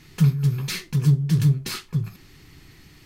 Loop2 009 Nasal (120bpm)
I recorded myself beatboxing with my Zoom H1 in my bathroom (for extra bass)
This is a nasal beat at 120bpm.